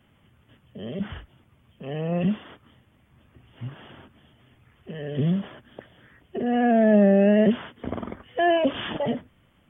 Dog Whining
This is my dog Martino whining for a milkbone. You can also use it for monster sounds or other creatures.